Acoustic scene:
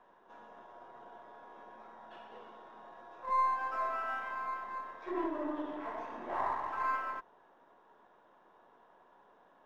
subway station